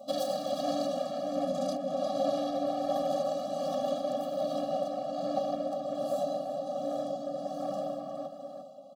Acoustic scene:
residential area